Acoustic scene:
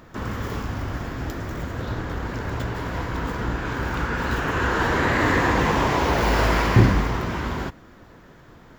street